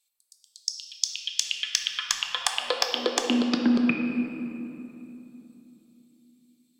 Synthesized sticky sounding ball bouncing down a well.